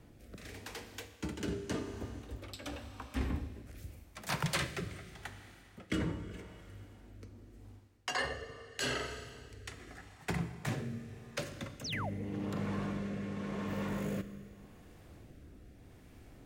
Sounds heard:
cutlery dishes, microwave